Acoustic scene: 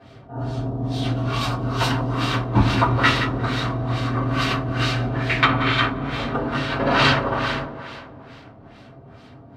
kitchen